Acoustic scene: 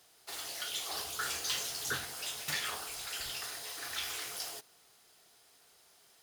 restroom